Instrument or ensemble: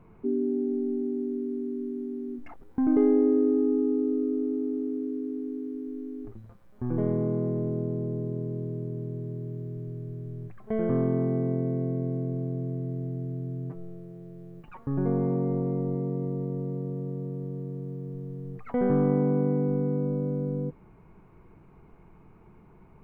electric guitar